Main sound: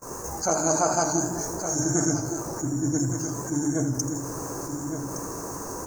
laughter